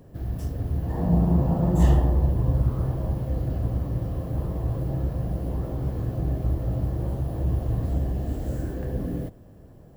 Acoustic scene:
elevator